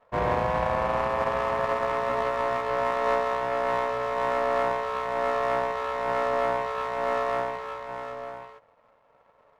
ufo sighting
An alien UFO space ship approaches and then fades off into the distance
alien, alien-abduction, space, space-shuttle, ufo